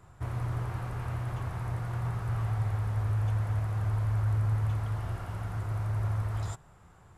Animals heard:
Common Grackle